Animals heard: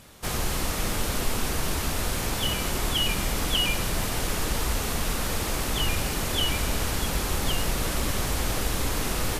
American Robin